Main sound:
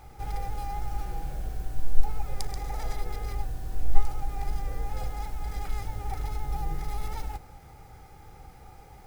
mosquito